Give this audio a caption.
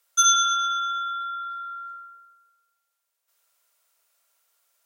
bell ding 2
Ding sound of a pet training bell.
Recording device: Blue Yeti